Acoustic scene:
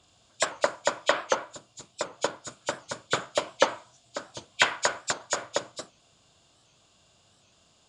kitchen